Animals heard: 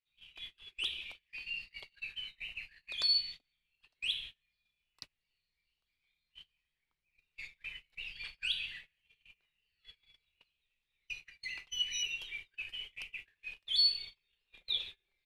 Iiwi, Red-billed Leiothrix